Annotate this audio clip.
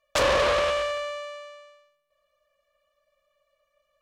DRM syncussion german analog drum machine filtered thru metasonix modular filter.